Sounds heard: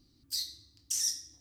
squeak, wild animals, animal